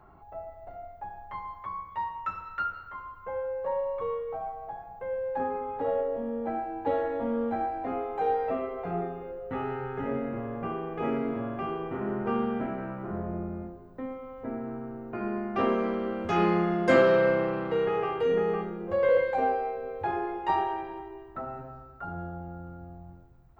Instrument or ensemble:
solo piano